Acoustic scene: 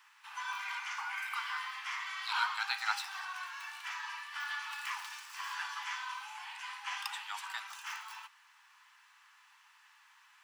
restaurant